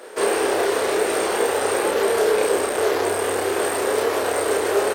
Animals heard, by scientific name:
Tettigonia viridissima